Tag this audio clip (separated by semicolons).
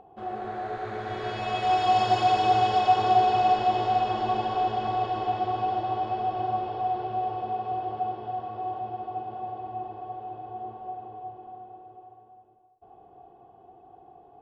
drone; deep-space; long-reverb-tail; ambient